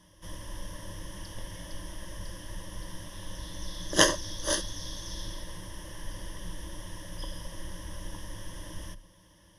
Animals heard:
Ovenbird